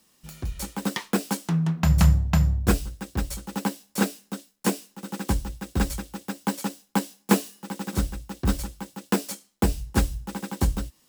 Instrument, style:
drum kit, rock